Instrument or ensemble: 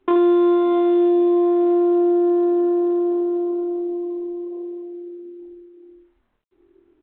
harpsichord